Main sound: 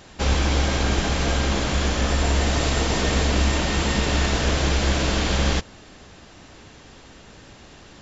fan